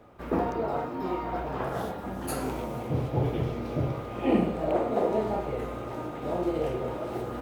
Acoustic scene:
cafe